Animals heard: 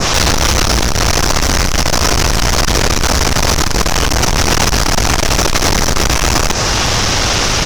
Golden-crowned Kinglet, Wood Thrush